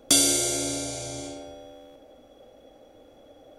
splash ting 1 cut
This was hit with my plastic tip on a 17" ride cut off by hand